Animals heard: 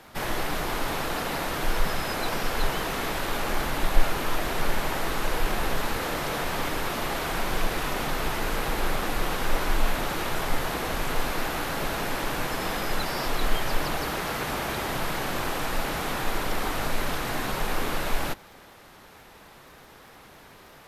White-crowned Sparrow